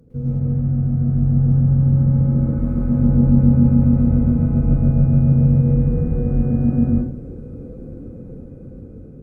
rev spaceship drone full wet resample 3 - deep
A deeper, more background version (lowered by convolving through a drum n bass kick drop fx from a song I did) - recording of a saucepan lid span on a ceramic tiled floor, reversed and timestretched then convolved with reverb.
All four samples designed to be layered together/looped/eq'd as needed.
background, space, fx, timestretched, drone, metallic, spaceship, grating, processed, reverb